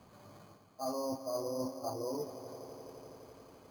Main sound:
sniff